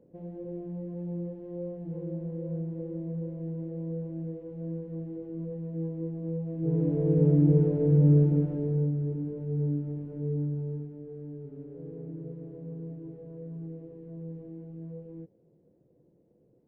100 12 inch nails og pad 01
12, free, loop, nails, pad, sound